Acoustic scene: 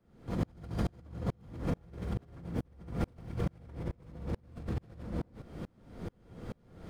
subway